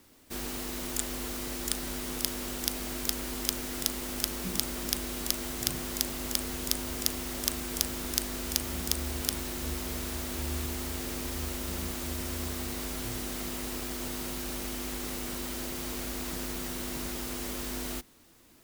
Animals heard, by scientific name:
Poecilimon elegans